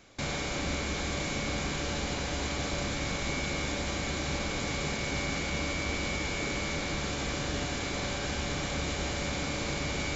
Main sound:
pump